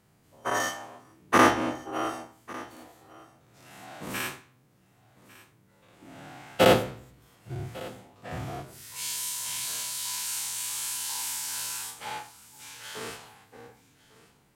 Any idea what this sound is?
Kitchen Ambience
Various kitchen noises. I recorded this while making foley for a film recently. It's intentionally roomy and captured from medium distance which was the position of the listener. There's no significant background roomtone (no traffic, fridge hum or voices), just the exagerated cutlery movements, glasses and cups clingings, water sink, cabinets, fridge door and stuff.
Device: Zoom H6
Microphones: 2 Oktava MK 012 in ORTF position
cabinet, cutlery, dishes, drain, glasses, kitchen, kitchen-activity, kitchen-movements, kitchen-noises, noises, sink, tap